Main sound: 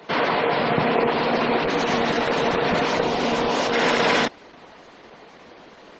fan